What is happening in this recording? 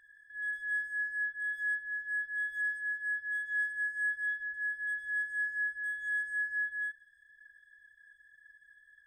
20 Tehoste lasinsoitto9
Playing a water glass, a very high pitched, soft sound
glass, ringing, resonance, wineglass